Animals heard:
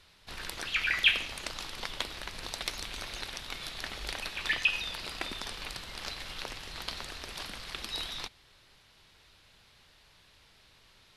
Omao